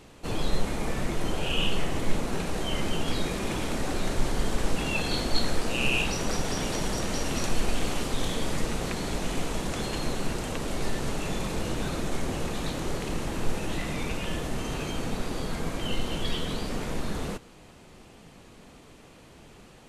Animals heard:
Apapane, Iiwi